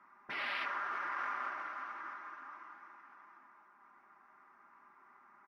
EL MAD CAT